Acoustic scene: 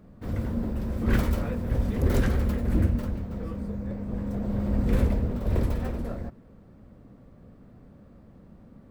bus